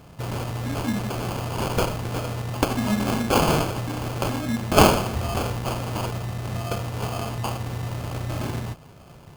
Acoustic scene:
restaurant